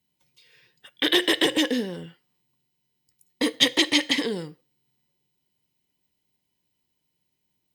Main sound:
throat clearing